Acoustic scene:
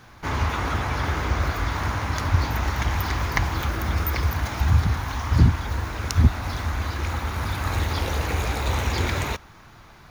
park